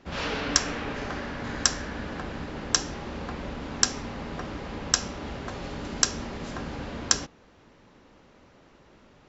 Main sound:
valve